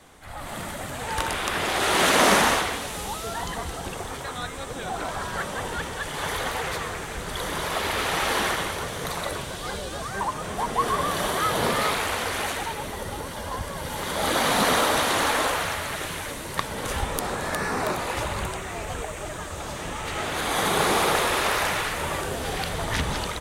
vacation beach1
beach, coast, field-recording, japan, japanese, ocean, sea, seaside, shore, summer, surf, vacation, water, wave, waves